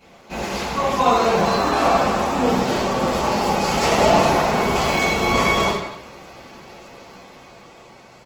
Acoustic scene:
subway station